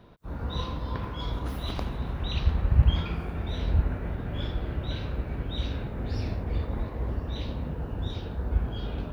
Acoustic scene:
residential area